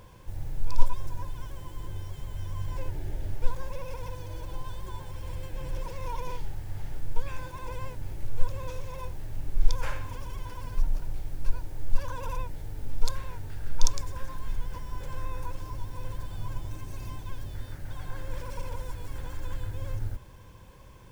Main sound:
mosquito